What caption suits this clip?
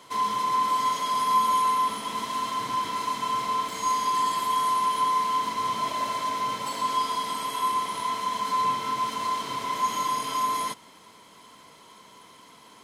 Industrial factory working 03
Sound full of industrial sounds, from hard machines to spectacular noises. Sound was recorded in a gun factory in Czech Republic.
The size of hall adds a natural reverb effect.
Recorded with Tascam DR 22WL.
ambience, factory, field-recording, fuss, gun, industrial, machine, machines, noise, production, racket, steel